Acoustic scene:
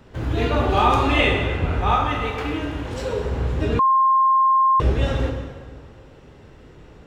restaurant